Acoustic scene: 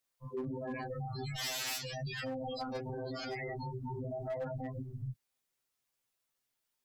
crowded indoor